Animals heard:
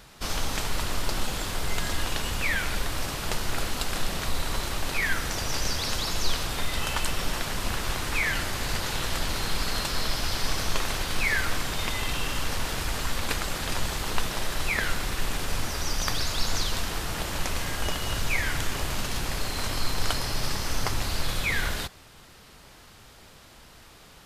Black-throated Blue Warbler, Blackburnian Warbler, Chestnut-sided Warbler, Eastern Wood pewee, Veery, Wood Thrush